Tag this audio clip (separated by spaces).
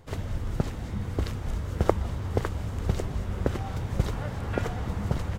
foot-steps field-recording outside